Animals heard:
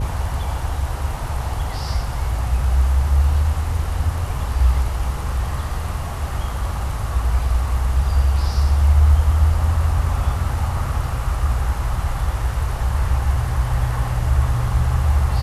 American Woodcock